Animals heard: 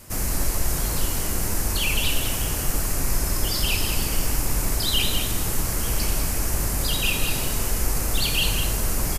Black-throated Green Warbler, Red-eyed Vireo